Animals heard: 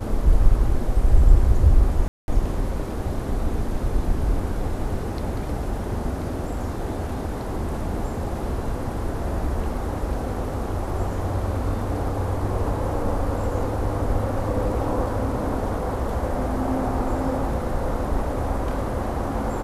Black-capped Chickadee